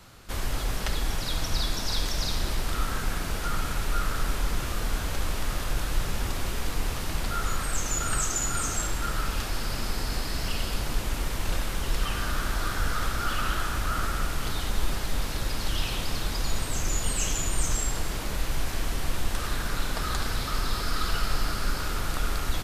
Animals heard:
American Crow, Blackburnian Warbler, Ovenbird, Pine Warbler, Red-eyed Vireo